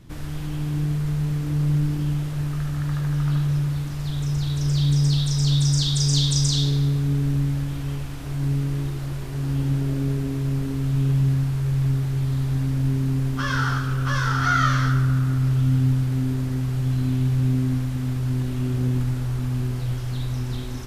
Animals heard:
American Crow, Common Raven, Ovenbird, Red-eyed Vireo